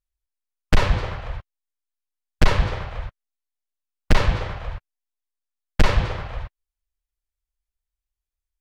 A mono simulation of 8 sequential mine blasts created in response to a request by metalmelter.
mining, blast, mine, blasts, mono